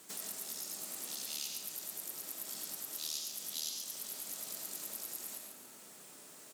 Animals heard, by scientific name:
Arcyptera fusca